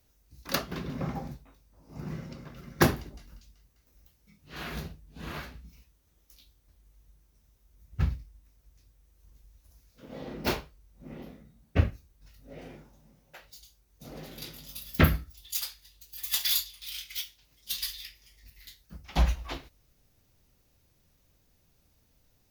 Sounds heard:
door open close, keychain, wardrobe drawer open close